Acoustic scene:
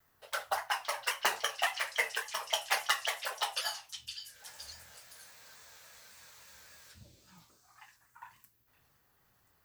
kitchen